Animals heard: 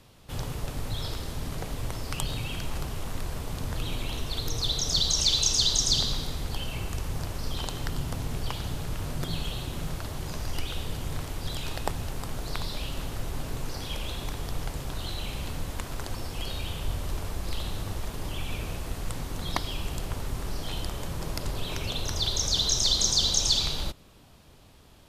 Ovenbird, Red-eyed Vireo